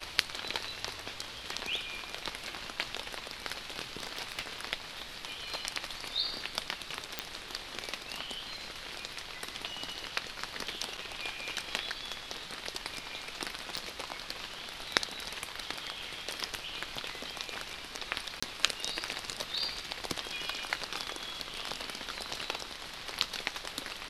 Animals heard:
Iiwi